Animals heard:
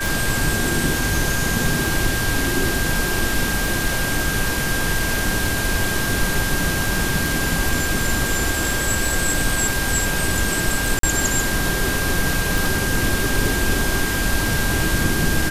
Golden-crowned Kinglet